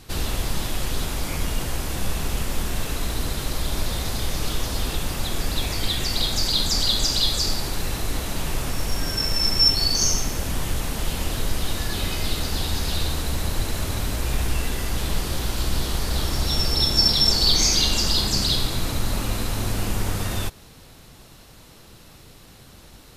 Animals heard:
Black-throated Green Warbler, Blue Jay, Ovenbird, Pine Warbler